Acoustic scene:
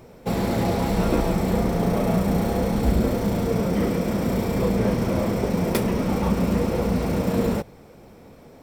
subway